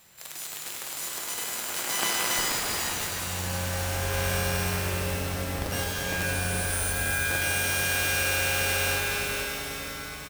EMF macbook white unibody data transmission subtle with stereo flying glitches and high tones
This sound effect was recorded with high quality sound equipment and comes from a sound library called EMF which is pack of 216 high quality audio files with a total length of 378 minutes. In this library you'll find different sci-fi sound effects recorded with special microphones that changes electro-magnetic field into the sound.
designed, sound, zap, electric, field, transfer, magnetic, shock, electricity, 3, piercing, fiction, data, computer, laboratory, glitch, processing, effect, glitches, science, dual, transferring